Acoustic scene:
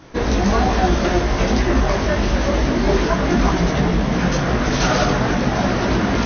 subway